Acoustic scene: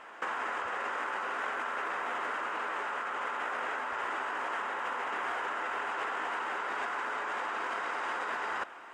elevator